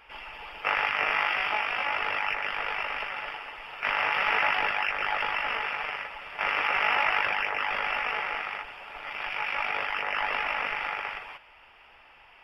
QRM local 80 m mode AM
QRM listened in AM mode on 80 m band in my QTH JN79EK. If I use CW mode listening and narrow filter, the QRM is mostly worse. Strength: peaks S9+40 dB. Sometimes any traffic impossible.
From -41st sec. of record is possible to heard my tuning around frequency.
AM, amateur-radio, jamming, QRM